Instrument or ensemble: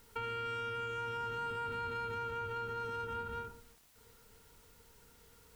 contrabass